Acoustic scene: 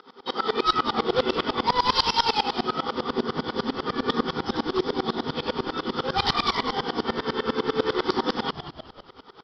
park